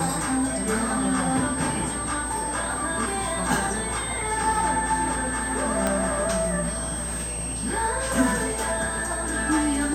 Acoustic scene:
cafe